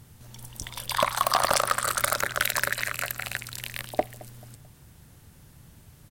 Tea being poured into a mug